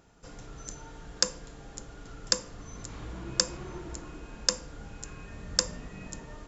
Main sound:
valve